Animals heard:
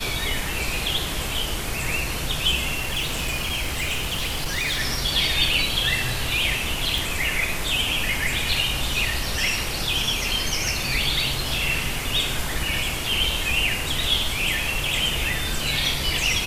American Robin, Hermit Warbler